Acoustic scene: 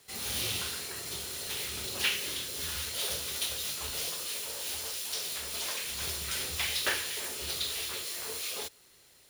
restroom